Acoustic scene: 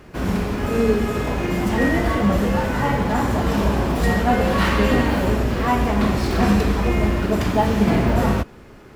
cafe